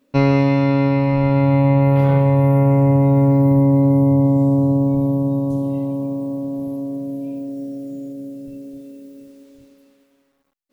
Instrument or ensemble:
harpsichord